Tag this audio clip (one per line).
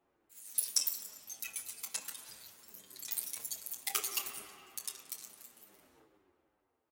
crackle
crunch
crush
drop
eggshell
ice
splinter